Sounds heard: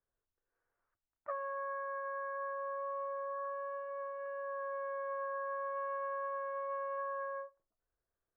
trumpet, brass instrument, musical instrument, music